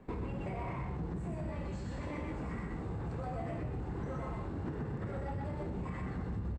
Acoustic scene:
subway